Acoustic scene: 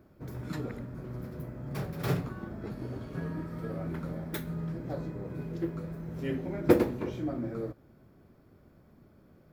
cafe